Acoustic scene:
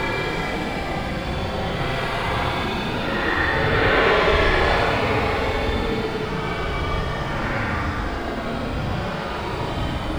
crowded indoor